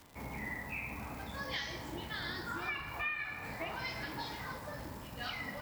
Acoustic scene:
park